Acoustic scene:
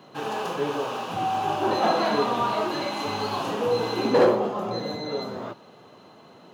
cafe